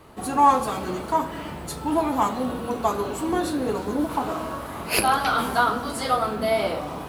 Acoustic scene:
cafe